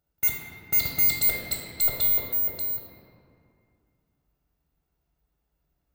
simple but lovely bleepstaken from vectrave an experimental virtual synthesizer by JackDarkjust compressed and equalized[part of a pack called iLLCommunications]
fx, bleep, tlc, computer